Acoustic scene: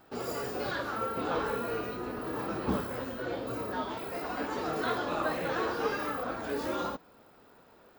crowded indoor